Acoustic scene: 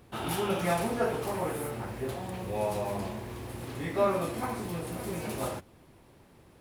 crowded indoor